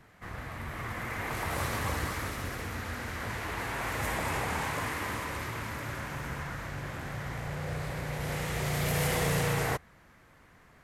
Cars ambience passing R-L on wet road
Several cars passing from right to left on a wet road.
Some horns.